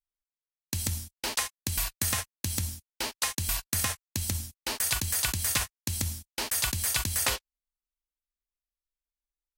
beat that is spacked out
beat, spackedout